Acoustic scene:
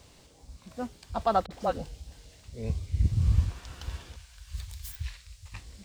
park